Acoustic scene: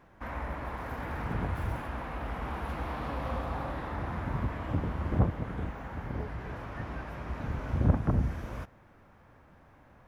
street